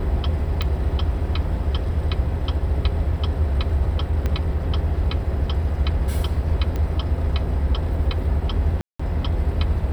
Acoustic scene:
car